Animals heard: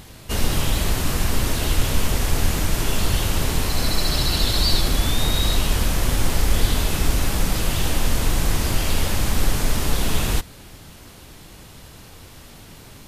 Eastern Wood pewee, Pine Warbler, Red-eyed Vireo